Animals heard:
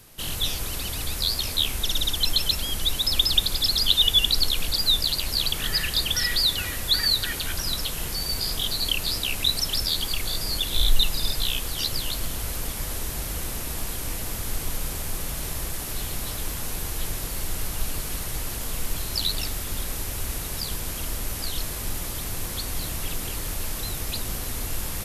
Erckel's Francolin, Eurasian Skylark, House Finch